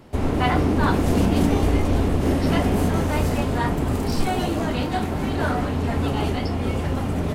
Subway Kyoto interior
Recording I made inside the subway of Kyoto, Japan. Recorded with A Zoom H5
kyoto, ambiance, train, field-recording, subway, japan, people